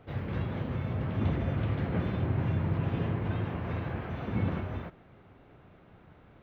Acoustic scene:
bus